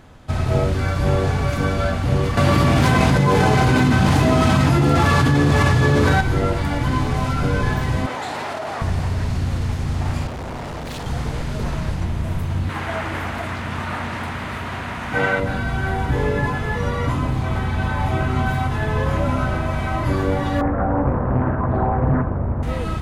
Recording of the carousel at the National Mall in DC. Recorded with a Zoom H4n.